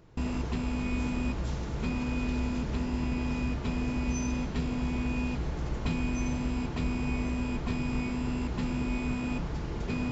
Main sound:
slide rail